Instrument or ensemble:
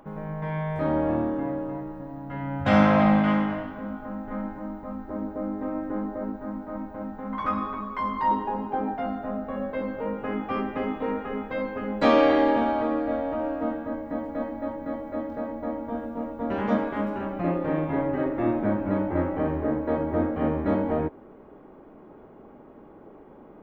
solo piano